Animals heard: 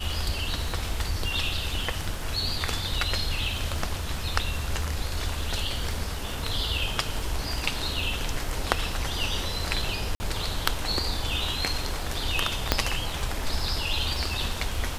Black-throated Green Warbler, Eastern Wood pewee, Red-eyed Vireo